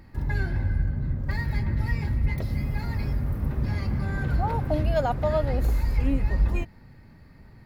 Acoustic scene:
car